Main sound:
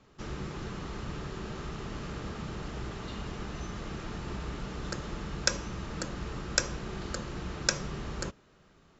valve